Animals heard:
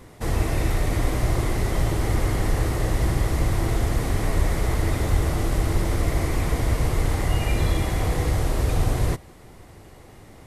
Wood Thrush